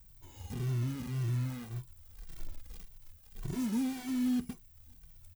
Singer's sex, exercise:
male, long tones